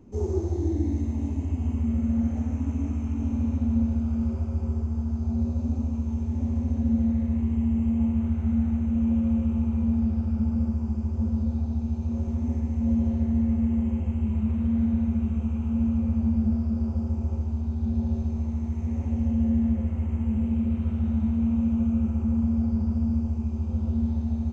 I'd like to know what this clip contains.
LAYERS 017 - MOTORCYCLE DOOM 2-117
LAYERS 017 - MOTORCYCLE DOOM 2 builds further on LAYERS 017 - MOTORCYCLE DOOM. It is this sound mixed with a self created pad sound from the Discovery Pro VST synth with a Detroit like sound but this sound is processed quite heavily afterwards: first mutilation is done with NI Spectral Delay, then some reverb was added (Nomad Blue Verb), and finally some deformation processing was applied form Quad Frohmage. To Spice everything even further some convolution from REVerence was added. The result is a heavy lightly distorted pad sound with a drone like background. Sampled on every key of the keyboard and over 3 minutes long for each sample, so no looping is needed. Please note that the sample numbering for this package starts at number 2 and goes on till 129.
multisample, evolving, drone, experimental, artificial, soundscape